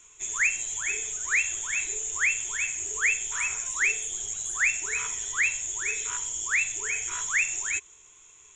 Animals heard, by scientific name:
Leptodactylus fuscus, Leptodactylus labyrinthicus, Physalaemus nattereri, Scinax fuscovarius